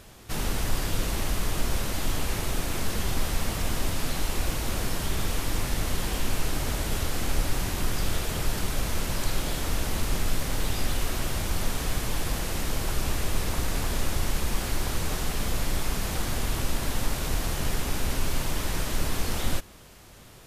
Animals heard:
Red-eyed Vireo